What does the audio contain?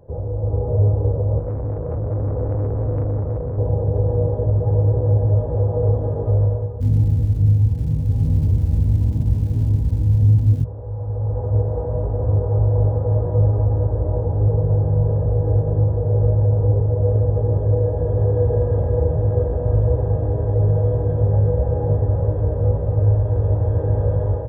Sustained M7 chord, root note E3, 45BPM.
This is a small preview of an upcoming ambient sample pack I'm working on, which I'll be releasing to promote a short EP I've completed this year. The pack will come with lots of soft pads, synth one shots and soundscapes. As always, feedback is very welcome!